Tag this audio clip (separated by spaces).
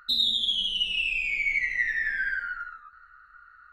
Whistle Dropping Falling Bomb